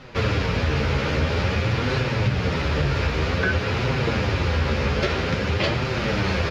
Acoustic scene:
kitchen